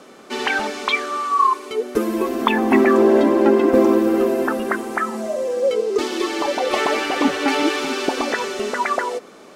Racing game menu music - while buying fancy cars we will never have!
Little song loop made with Garage Band.
Use it everywhere, no credits or anything boring like that needed!
I would just love to know if you used it somewhere in the comments!
classy, game, idle, menu, music, pause, racing, theme